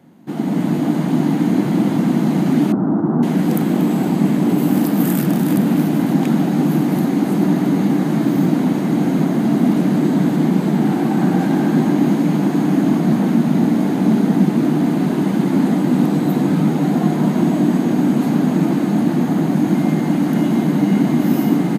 noise collection
the sound of Amsterdam central station
noise, echo, blowing